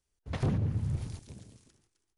My attempt at Hollywood's sound superheros make when they fall from a great height
Original recordings:
"Water Explosion 1" by TBoy298, cc-0
"Sand Pouring on Sand" by Martinimeniscu, cc-0
boom, debris, impact, landing